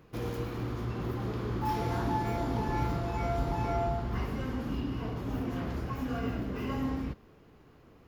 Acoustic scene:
subway station